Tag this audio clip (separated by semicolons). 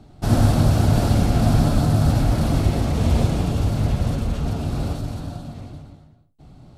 role-playing-game; scary; video-game; rpg; game-design; wind; sci-fi; fantasy; voices; danger; creepy; action; dark; feedback; adventure; transition; game-sound; ghosts